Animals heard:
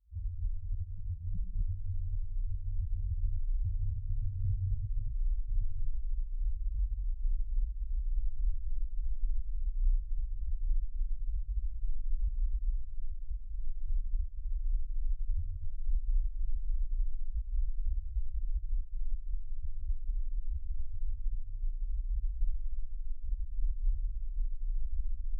Erckel's Francolin, Eurasian Skylark, Hawaii Amakihi, Red-billed Leiothrix